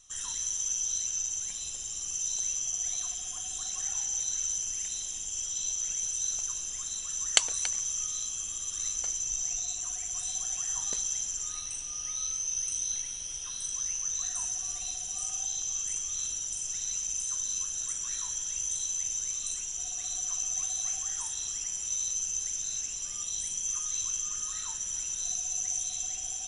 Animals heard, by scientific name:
Leptodactylus fuscus